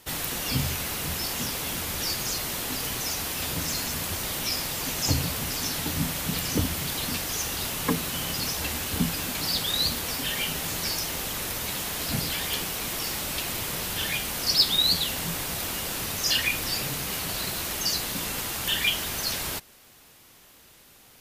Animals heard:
Yellow-crowned Canary